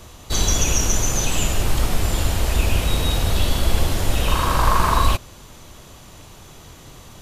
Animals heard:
Black-capped Chickadee, Hairy Woodpecker, Red-eyed Vireo, Winter Wren